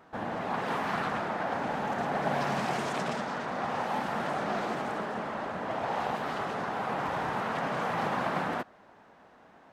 GGB 0417 Ambient Lamppost SE89 N
Ambient recording of traffic noise on the Golden Gate Bridge main span, east side pedestrian walkway near the south tower (by lamppost marked "85"). Wind was measured between 7 and 14 mph between SSW and NNW headings. Recorded August 20, 2020 using a Tascam DR-100 Mk3 recorder with Rode NTG4 wired mic, hand-held with shockmount and WS6 windscreen. Normalized after session.
bridge, DR-100-Mk3, field-recording, Golden-Gate-Bridge, mic, noise, NTG4, road-noise, Rode, San-Francisco, Tascam, traffic, traffic-noise, wikiGong, wind, WS6